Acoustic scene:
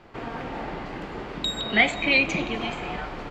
subway station